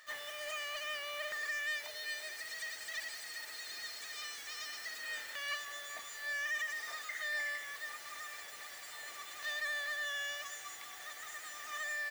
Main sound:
mosquito